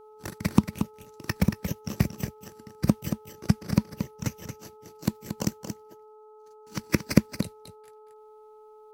Blade on wood